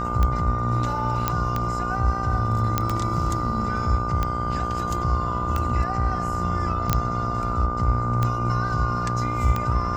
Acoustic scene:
car